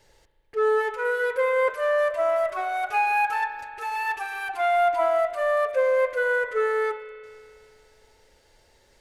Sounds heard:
wind instrument and woodwind instrument, musical instrument, music